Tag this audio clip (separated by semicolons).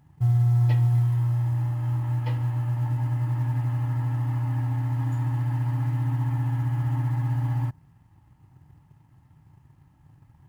music152; kitchen